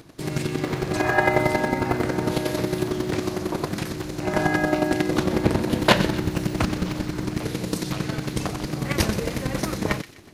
Binaural field-recording in Venice, Italy. Distant churchbells are ringing, while standing on a small bridge. People are passing by and then a church bell close by starts to ring also (too bad there's a little wind halfway during these ringing church bells).
These church bells are especially ringing for the 55th birthday of my mother (and also because it's 12:00 o'clock)! Congratulations! 03-03-2008